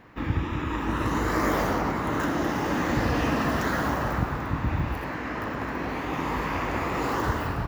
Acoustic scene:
street